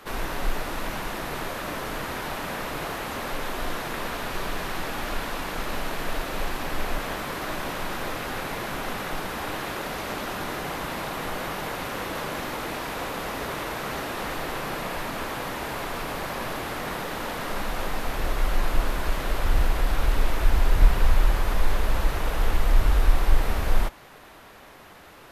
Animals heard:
American Pipit